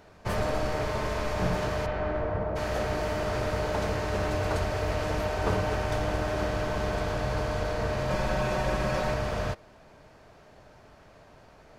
garbage collection
the garbage car stops for collecting garbage, goes to the next house and stops again for collecting garbage
can, car, engine, garbage, lorry, truck